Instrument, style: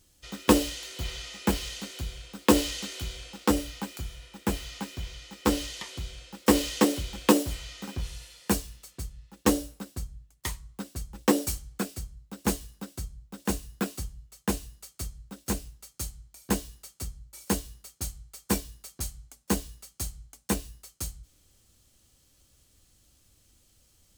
drum kit, rock